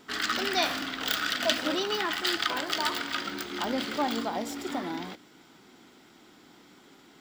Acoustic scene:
cafe